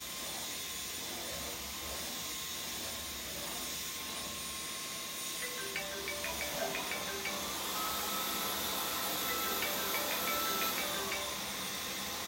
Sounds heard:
phone ringing, vacuum cleaner